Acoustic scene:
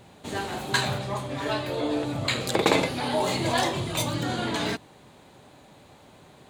restaurant